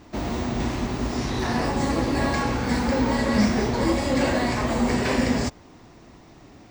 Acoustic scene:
cafe